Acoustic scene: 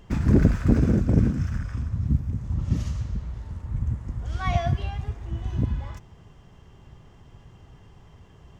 residential area